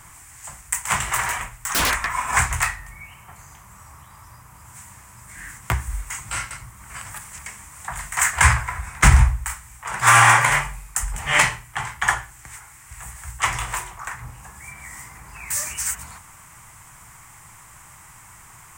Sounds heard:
window open close